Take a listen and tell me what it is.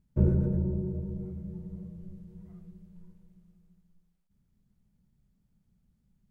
efan grill - hit 3
An electric fan as a percussion instrument. Hitting and scraping the metal grills of an electric fan makes nice sounds.
electric-fan, metallic, reverberation, sample